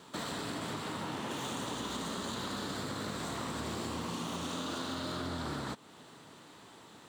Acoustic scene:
street